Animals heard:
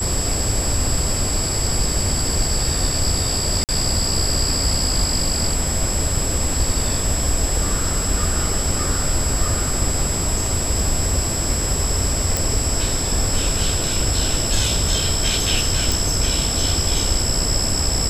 American Crow, Blue Jay